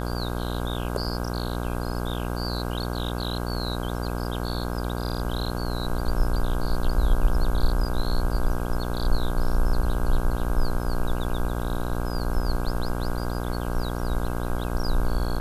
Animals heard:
Eurasian Skylark